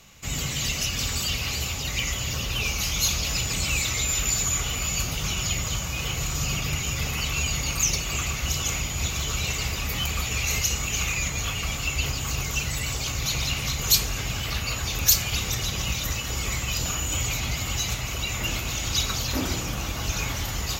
A huge flock of robins swarming trees filled with berries in NE Florida, December 2019
Field-recording, birds, robins